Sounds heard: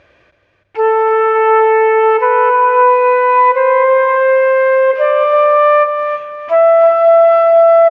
wind instrument and woodwind instrument, musical instrument, music